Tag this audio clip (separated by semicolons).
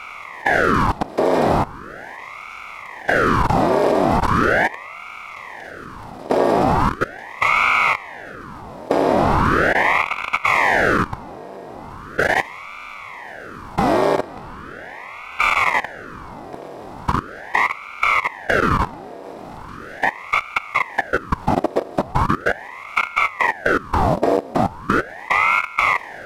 Banjo; instrument